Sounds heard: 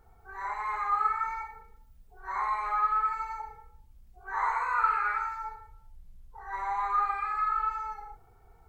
meow, cat, domestic animals and pets, animal